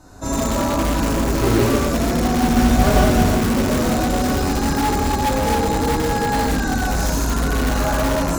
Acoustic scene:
car